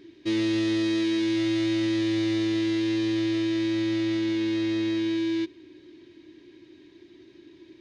A (5th) string open, and the D (4th) string 7th fret. Up strum.